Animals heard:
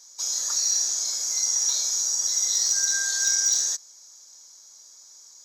Black-billed Thrush, Little Tinamou, Long-billed Woodcreeper